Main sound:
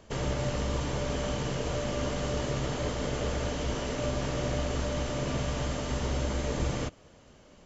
fan